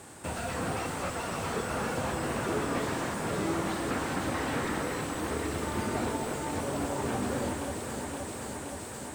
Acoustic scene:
restaurant